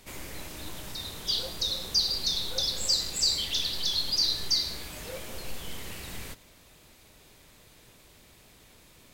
Forest in the morning, Northern Europe, in June